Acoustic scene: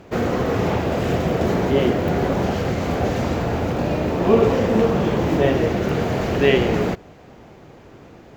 crowded indoor